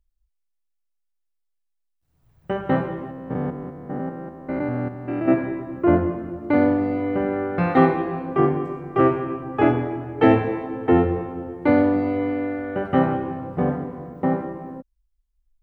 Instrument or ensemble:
solo piano